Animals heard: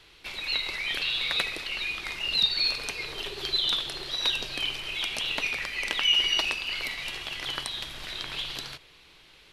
Hawaii Amakihi, Iiwi, Red-billed Leiothrix